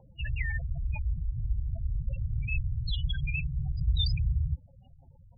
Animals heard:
Common Yellowthroat, Gray Catbird